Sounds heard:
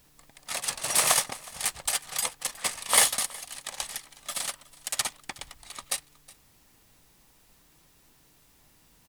cutlery and silverware, domestic sounds and home sounds